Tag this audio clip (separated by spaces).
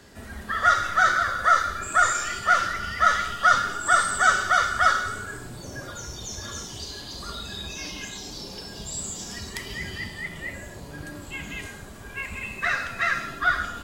birds georgia insects morning north-georgia summer trees woods